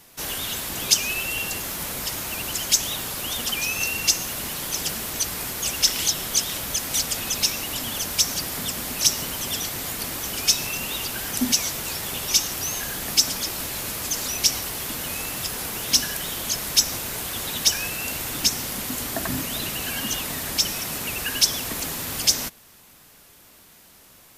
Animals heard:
Blue-naped Mousebird, Green-winged Pytilia